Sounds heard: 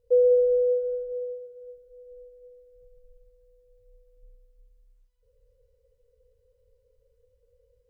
keyboard (musical), musical instrument, music